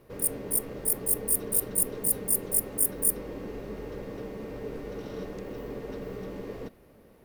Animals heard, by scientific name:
Pholidoptera aptera